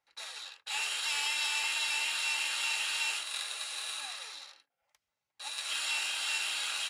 Running an electric pencil sharpener. Mono recording from shotgun mic and solid state recorder.
pencil, electric-pencil-sharpener